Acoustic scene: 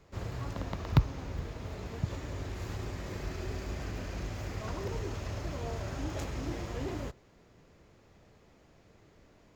residential area